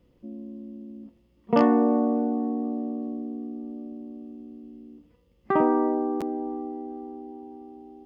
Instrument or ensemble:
electric guitar